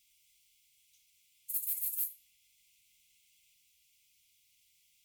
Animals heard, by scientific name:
Ephippiger diurnus